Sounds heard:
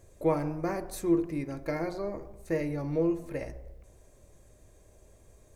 speech, human voice